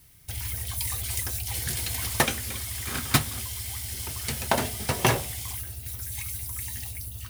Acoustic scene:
kitchen